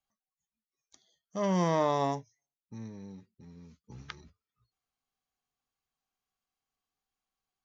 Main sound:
sigh